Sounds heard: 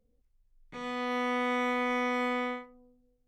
bowed string instrument, musical instrument, music